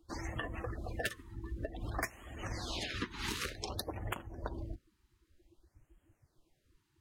Loading side by side 3
Sounds taken from a shooter loading his side-by-side before the shoot begins.
cartridge, cartridges, clothing, gun, gun-sleeve, loading, over-and-under, pheasants, rustling, season, shells, shooting, shot, shotgun, side-by-side, sleeve